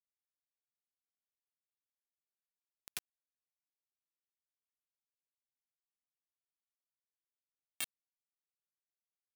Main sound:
bell